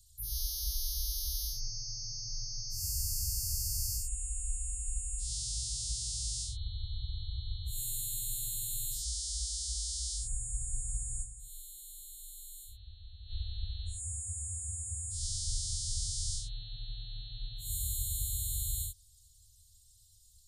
More melodic sequences and events created with graphs, charts, fractals and freehand drawings on an image synth. The file name describes the action.
dance, space, sound, loop